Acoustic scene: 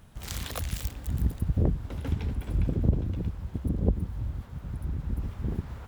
residential area